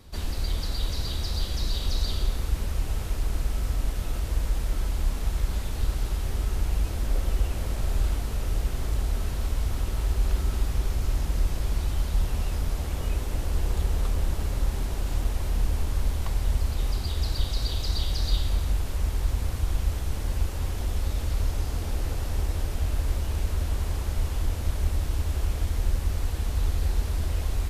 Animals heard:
American Robin, Ovenbird